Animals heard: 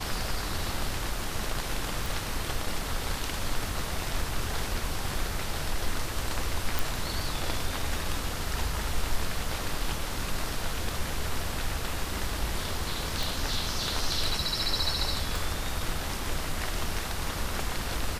Eastern Wood pewee, Ovenbird, Pine Warbler